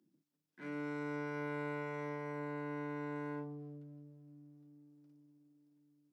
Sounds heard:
bowed string instrument, musical instrument, music